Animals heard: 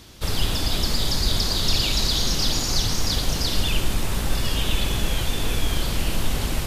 Blue Jay, Ovenbird, Red-eyed Vireo